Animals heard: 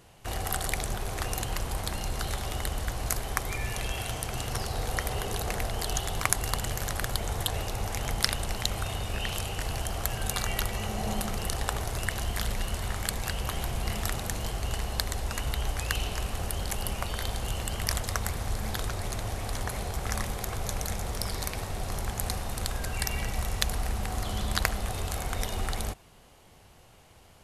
Blue-headed Vireo, Great Crested Flycatcher, Northern Cardinal, Wood Thrush